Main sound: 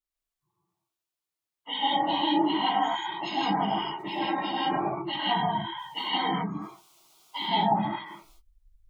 cough